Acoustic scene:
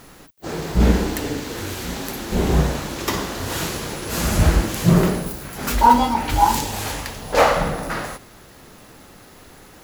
elevator